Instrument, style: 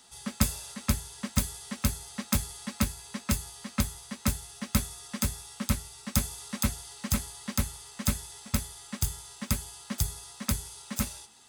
drum kit, rock